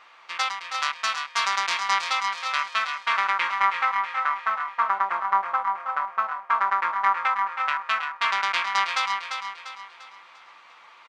TR LOOP 0419
loop psy psy-trance psytrance trance goatrance goa-trance goa
goatrance, goa-trance, trance, psytrance, psy, goa, psy-trance, loop